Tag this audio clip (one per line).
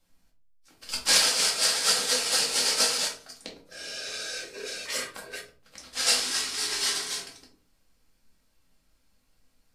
eat
shake